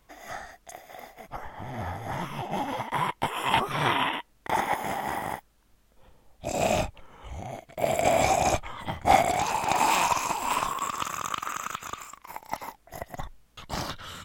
Zombie freak biting
Zombie, biting, freak